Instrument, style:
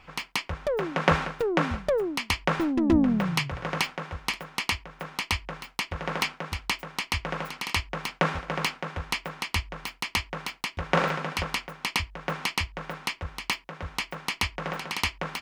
drum kit, neworleans